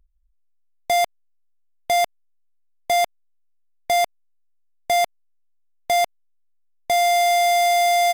beep beep beep beeeeeeeeee
a simple heartbeat of a dying person. Made in LMMS with BitInvader.